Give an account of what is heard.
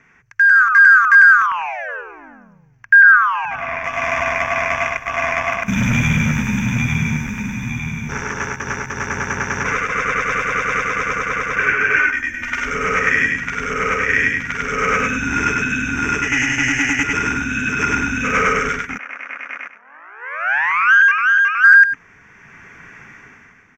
Part of robotic music on a nameless bar on a nameless place. Not even Skywalker puts his feet there. Different music, not amusing for humans, but robots seem to have taste for this noise.
robots, songs, androids, music